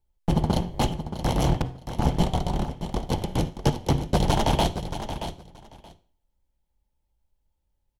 harsh clicks
I dragged a screwdriver across the tension springs on my microphone boom, then pitched it slightly down. I was hoping it would sound like shorting electricity, but it sounded more like a pitched down screwdriver being dragged across a tension spring. SM58 to Mackie to Extigy
creek, spring